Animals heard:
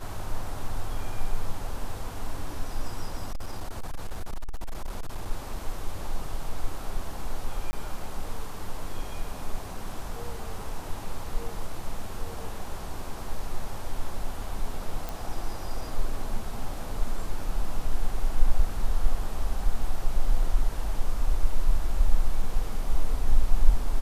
Blue Jay, Golden-crowned Kinglet, Mourning Dove, Yellow-rumped Warbler